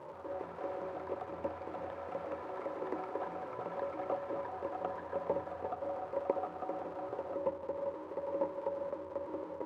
Pounding Tire
Hand hitting top of bike tire--like a horse running
hand, bike, whirr